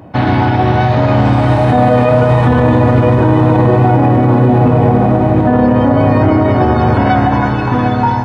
Haymaking on Jupiter
lyrics, melancholy, weird, romantic, astro, piano, sadness, music, stars, soundesign, effect, future, ambient, synth, cosmos, lyric, dream, space, fight, science, laser, retro, sci-fi, computing